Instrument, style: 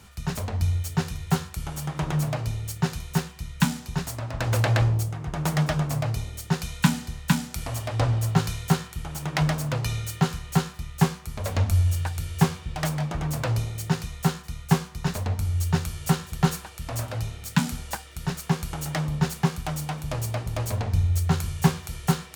drum kit, latin